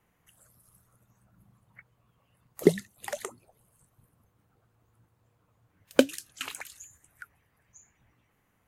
Rocks into water at Spfd Lake
A series of rocks being thrown into a pool of water